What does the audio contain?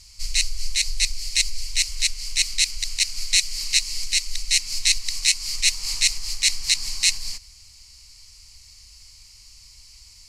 One loud lone cicada nearby, chorus of cicadas in the background. Recorded in 2011 in Italy using Zoom H4N with built-in mics.